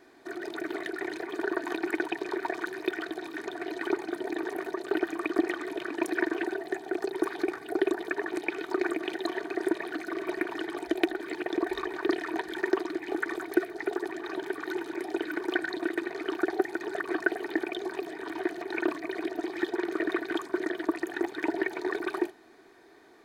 Water trickling beneath a field of boulders.